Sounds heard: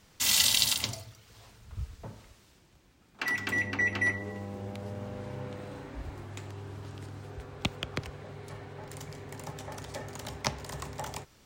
footsteps, keyboard typing, microwave, running water